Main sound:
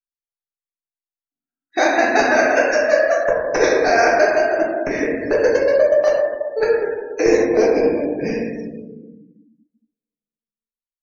laughter